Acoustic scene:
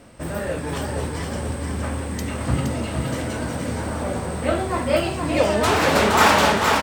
restaurant